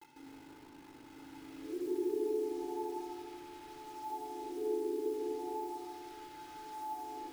Ukulele played into a gong-microphone made with piezo transducers. No FX used. Incidentally, these are the chords to "Country Roads" by John Denver.
ambient, gong, plate, resonance, ukulele